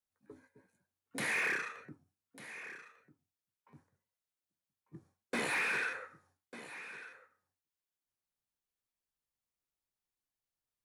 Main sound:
sneeze